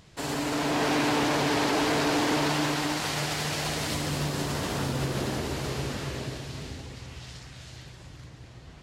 EMALS E-2D Advanced Hawkeye Lauch
Source video description: LAKEHURST, N.J. (Sept. 27, 2011) A U.S. Navy E-2D Advanced Hawkeye aircraft launches using the Electromagnetic Aircraft Launch System (EMALS). EMALS uses stored kinetic energy and solid-state electrical power conversion. This technology permits a high degree of computer control, monitoring and automation. The system will also provide the capability for launching all current and future carrier air wing platforms - lightweight unmanned to heavy strike fighters. (U.S. Navy video/Released).
Advanced, air, airplane, E-2D, EMALS, Hawkeye, launch, lift-off, liftoff, loop, looping, loops, noise, plane, propelled, propeller, repeating, start, turbo, turboprop, twin-turboprop